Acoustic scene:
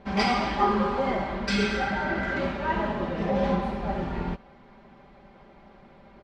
cafe